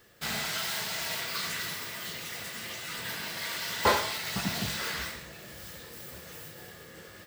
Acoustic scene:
restroom